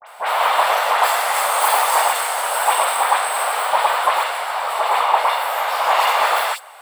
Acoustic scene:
subway station